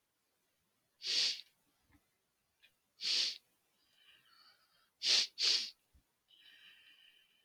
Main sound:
sniff